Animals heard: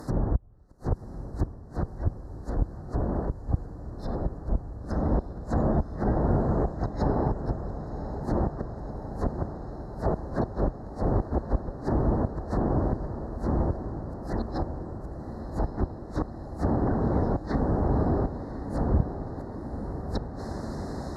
Brown-headed Cowbird, Common Grackle, Red-winged Blackbird